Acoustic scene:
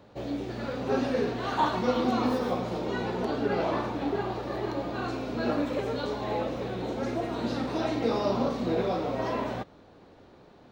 crowded indoor